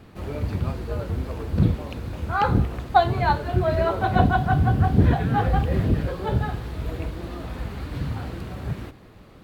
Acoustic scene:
residential area